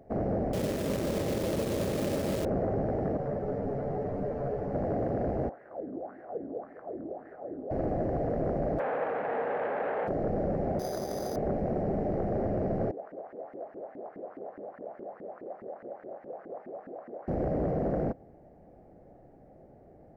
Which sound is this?
A drone or a droning sound made with a short sine wave.
Use of the multi-band equalizer and a combination of
wet/dry mix and feedback(up) with Auto Phaser.